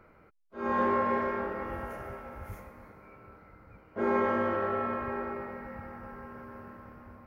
Bells Bong
Recording of a bell tower. Some birdsong in the track.
ringing, dong, ring, chime, tower, clanging